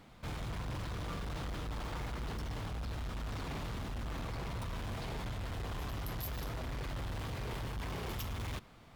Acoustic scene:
street